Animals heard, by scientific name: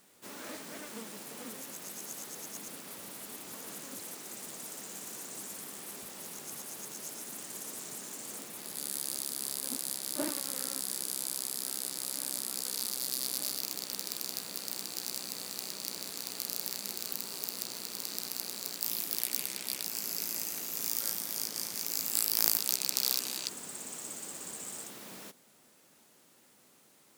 Stenobothrus rubicundulus